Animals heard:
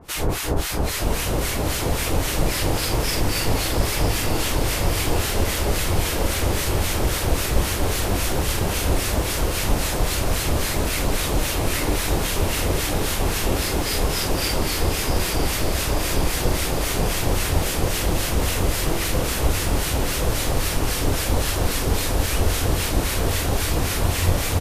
American Robin, Orange-crowned Warbler